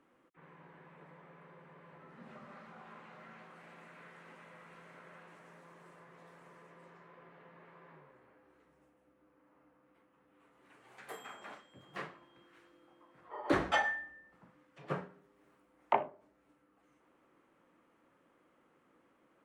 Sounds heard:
cutlery dishes, microwave, running water, toilet flushing